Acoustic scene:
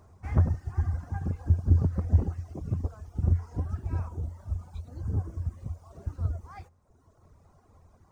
park